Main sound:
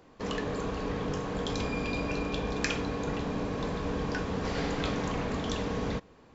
pump